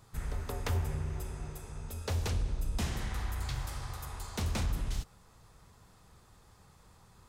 Fast Percussion for action or dramatic Films. 170 BPM
Sounds played and created with Logic Pro X, EQs, Reverb and Spectral FX.